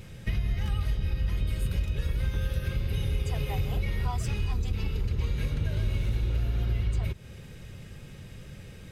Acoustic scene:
car